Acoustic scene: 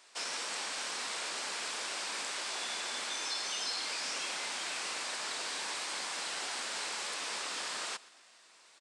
park